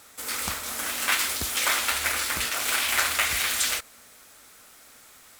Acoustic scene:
restroom